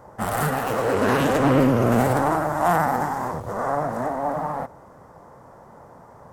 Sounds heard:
zipper (clothing), domestic sounds and home sounds